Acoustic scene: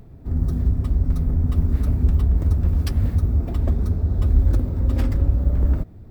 car